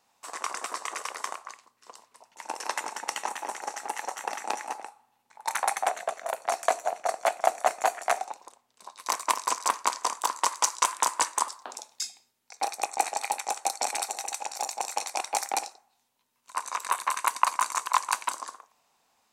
shaking dice in a cup, high quality
dice, playing